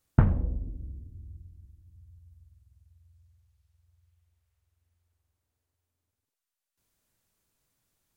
Symphonic Concert Bass Drum Vel22
Ludwig 40'' x 18'' suspended concert bass drum, recorded via overhead mics in multiple velocities.
bass, concert, drum, orchestral, symphonic